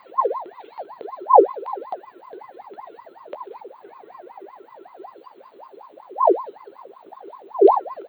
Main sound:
mosquito